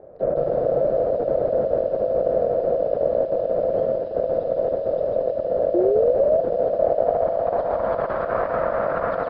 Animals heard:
American Goldfinch